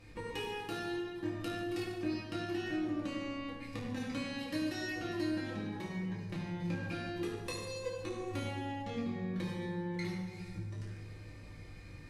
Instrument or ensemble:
acoustic guitar